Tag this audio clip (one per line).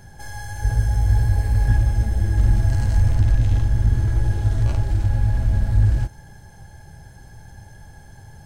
ambient
pad
sustained